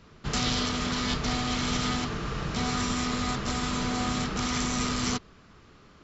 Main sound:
slide rail